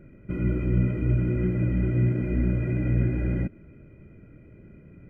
Spooky Ambiance #2
creepy, ambience, spooky, eerie